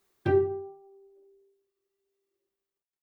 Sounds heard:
bowed string instrument, musical instrument, music